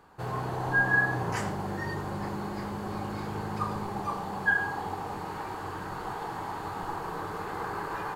Tui - New Zealand bird
This is a recording of a tui, a New Zealand bird.
It was recorded on the deck of a house in Remuera - a suburb in Auckland, New Zealand.
The house is near a road, so cars can be heard in the background.
The tui was in a bottlebrush tree next to the deck.
Recorded on 16 May 2012.
Recorded with Zoom Handy Recorder h4n.
Any questions? Please email Sarah: